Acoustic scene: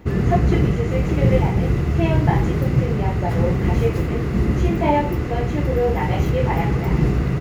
subway